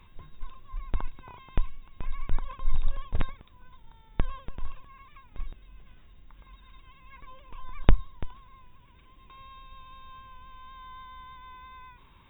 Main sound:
mosquito